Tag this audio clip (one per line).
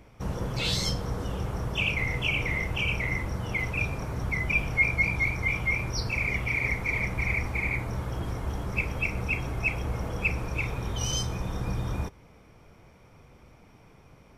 bird
burbank
field-recording
nature
singing